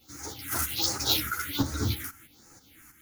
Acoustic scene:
kitchen